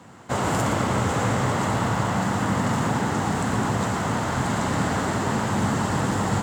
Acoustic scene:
street